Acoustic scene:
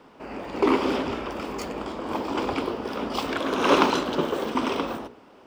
residential area